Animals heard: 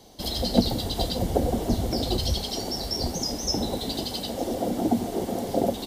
Brown Woodland-Warbler